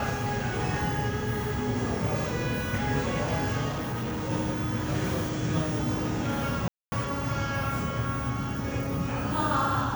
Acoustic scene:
cafe